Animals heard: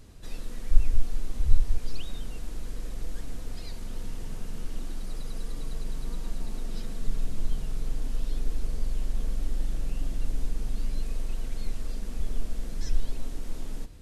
Hawaii Amakihi, House Finch, Red-billed Leiothrix, Warbling White-eye